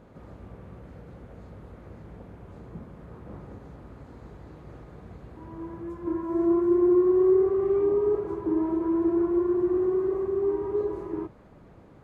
Rocket alarm KAV
Stereo rocket-attack exterior recorded at KAV (Kandahar Air Field, Afghanistan)
I have recorded this sound when I was in Afghanistan to film the Dutch Air Force. I was for 8 days on the compound and experienced 4 times a "rocket attack alarm situation". This recording was the 4th !
rocketalarm, alarm